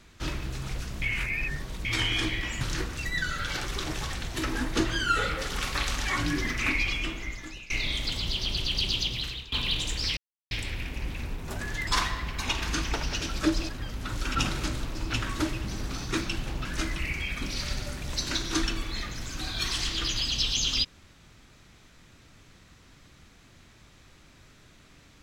Old Fashioned Waterpump
The sound of a cast iron waterpump being operated by our neighbour. Sennheiser MKH40 microphones, Shure FP-24 preamp into Edirol R-44 recorder.
pump, water, field-recording, waterpump